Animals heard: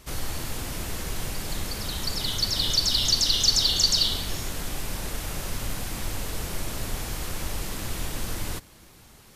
Black-throated Green Warbler, Ovenbird